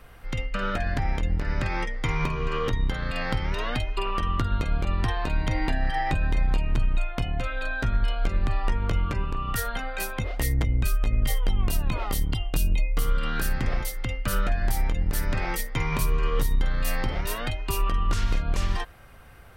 Original music loop at 140 BPM. Key of C-Minor. Funky Synth, Bass and Drums.
140, Bass, BPM, C-Minor, Drums, Funky, loop, music, Synth